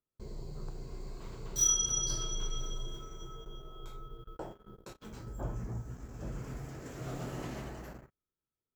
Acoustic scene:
elevator